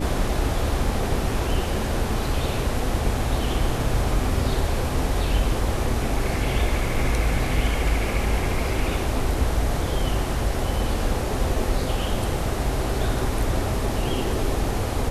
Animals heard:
Red-bellied Woodpecker, Red-eyed Vireo